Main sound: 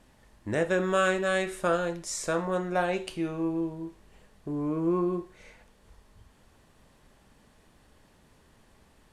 sigh